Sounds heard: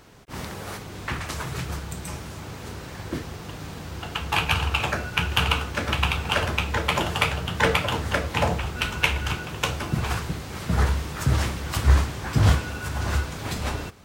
footsteps, keyboard typing, phone ringing